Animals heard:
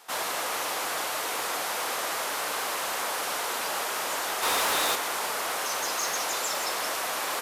Mountain Chickadee, Wilson's Warbler